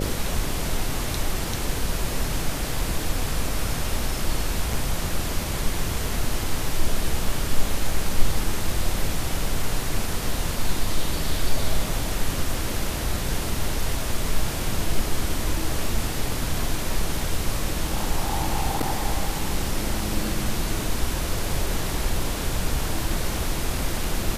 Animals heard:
Black-throated Green Warbler, Hairy Woodpecker, Ovenbird